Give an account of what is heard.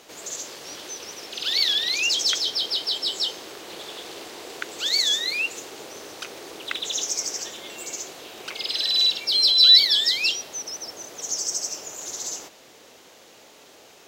Spring pine forest ambiance recorded around 10am near Hinojos, S Spain. Nightingale, Serin and Chaffinch among other birds, soft wind on trees and some insects flying. The bird in this sample does not perform spectacularly (maybe because the weather was relatively cold all through May, with temperatures 10C lower than usual) and as a result it mixes nicely with the songs of the other bird species (as a rule Nightingales beat other species only too well, which I dislike). Sennheiser MKH30+MKH60 into Shure FP24 and Edirol R09 recorder.